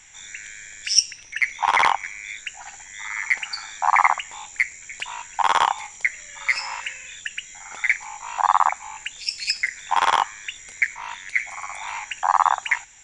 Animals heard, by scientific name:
Dendropsophus minutus, Dendropsophus nanus, Leptodactylus podicipinus, Phyllomedusa sauvagii, Physalaemus albonotatus, Pithecopus azureus, Scinax fuscovarius